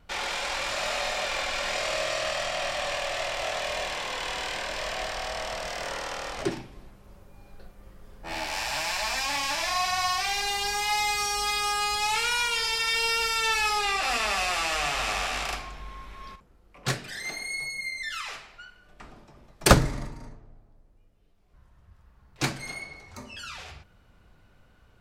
creaking wooden door moving very slowly weird noise foley
slowly, door, creaking, weird, wooden, noise, moving